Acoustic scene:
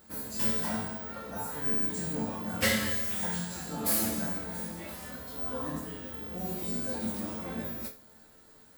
cafe